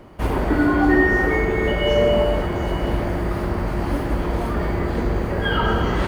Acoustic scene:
subway station